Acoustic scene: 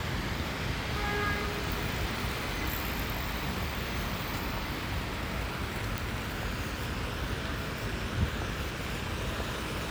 street